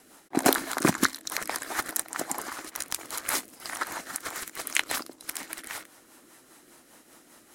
delphis MARLBORO PACKET CRUNCH
MARLBORO CIGARETTE PACKET CRUNCHING IN MY FINGERS
packet, folie, crunch, marlboro, delphis